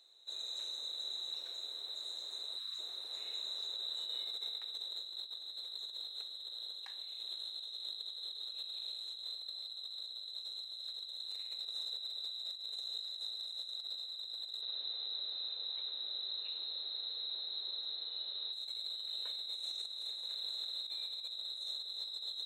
An ambient field recording from the cloud forest near Monteverde Costa Rica.
Recorded with a pair of AT4021 mics into a modified Marantz PMD661 and edited with Reason.